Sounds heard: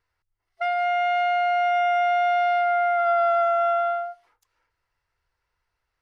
wind instrument and woodwind instrument, musical instrument, music